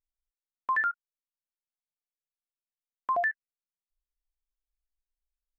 Lots of blips and bloops for sci-fi themed stuff.
blips, bloops, sci-fi, space